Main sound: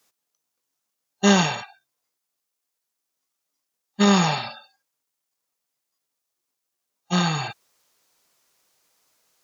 sigh